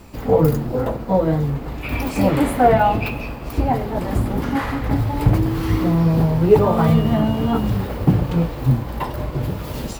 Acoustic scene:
elevator